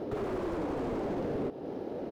Time's up 03
This sound is created from aplause recorded by IC recorder and apply Delay in Audacity:
Delay tipe: Bouncing ball
Delay level per echo: 1,25 dB
Delay time: 0,100
Pitch change effect: pitch/tempo
Pitch change per echo: -1,0%
Number of echoes: 30